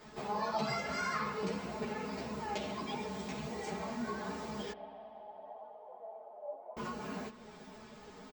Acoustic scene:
park